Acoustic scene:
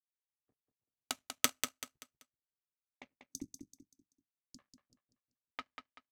kitchen